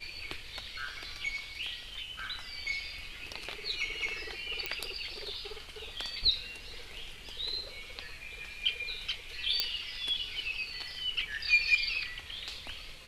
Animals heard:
Apapane, Hawaii Amakihi, Iiwi